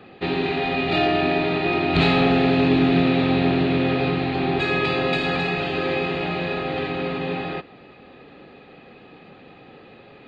Direct recording of my Jackson SL-3 Soloist electric guitar through a Line 6 Pod X3, using its internal reverb effects. (Large Hall reverb with decay at 99%, or maybe even 100% for that endless washed out effect)